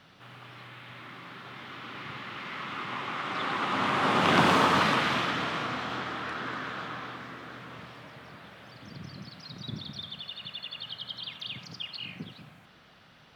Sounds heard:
car passing by, traffic noise and roadway noise, car, motor vehicle (road), vehicle